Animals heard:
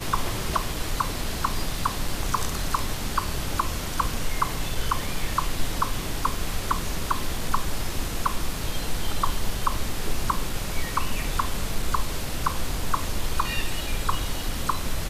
Eastern Chipmunk, Hermit Thrush, Winter Wren